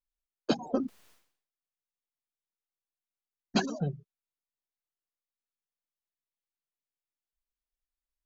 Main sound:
cough